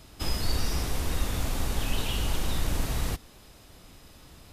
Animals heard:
Black-throated Green Warbler, Red-eyed Vireo